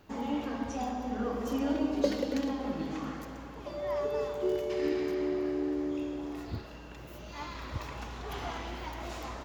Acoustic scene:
crowded indoor